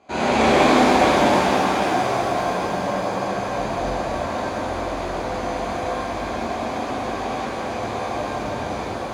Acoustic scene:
street